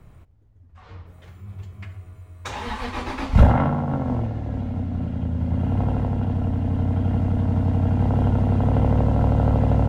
Aston Martin V8 Vantage start-up
Cold start-up sound of an Aston Martin V8 Vantage MY2009.
Captured using and iPhone 11 Pro
Aston-Martin, automobile, car, ignition, engine, vehicle, start, motor